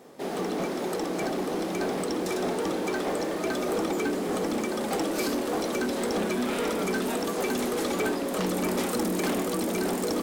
Mixture of a recording at a train station (Utrecht Centraal Station, The Netherlands) and the playing of a kalimba. Recorded with a ZoomH1.